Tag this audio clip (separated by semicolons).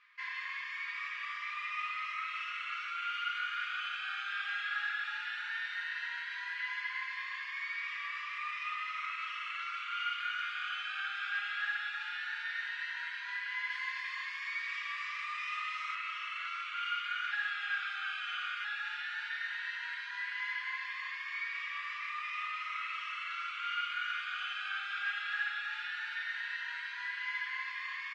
8; bar; ending; illusion; infinite; loop; looping; never; riser